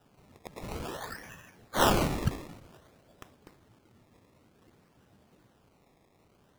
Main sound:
sigh